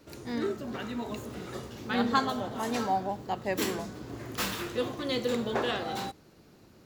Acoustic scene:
restaurant